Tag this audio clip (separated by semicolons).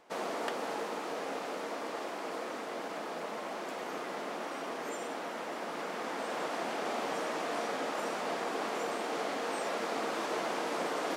bell-like-sound; costa-rica; tinkling